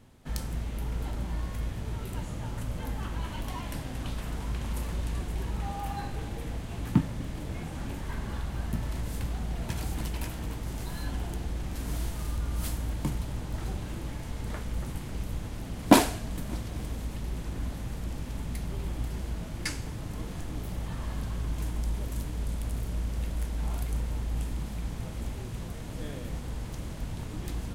0367 Ambience Namsan Tower
Ambience in Namsan Tower. Geographical center of Seoul.
20120713
field-recording, korea, seoul, people, ambience